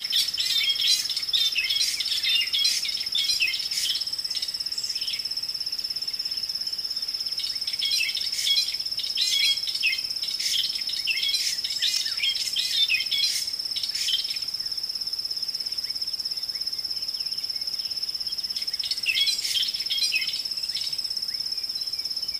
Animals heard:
Fork-tailed Drongo